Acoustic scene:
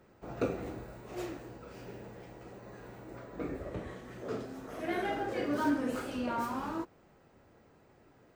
cafe